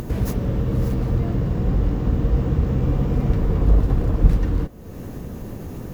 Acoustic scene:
car